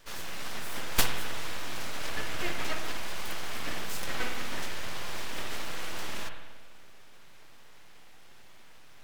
Stereo binaural recording of a subway ride in Toronto, Ontario, Canada.
binaural, bus, field, field-recording, public, recording, toronto, transit, ttc